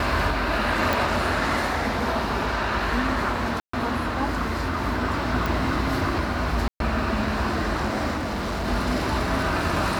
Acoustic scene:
street